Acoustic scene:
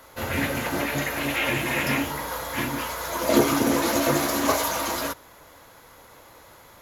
restroom